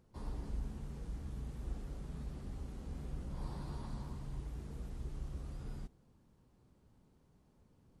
An Airplane that left Amsterdam Airport Schiphol a short while ago, passes me sleeping. I haven't heard it but my Olympus WS-100 registered it because I didn't switch it off when I fell asleep.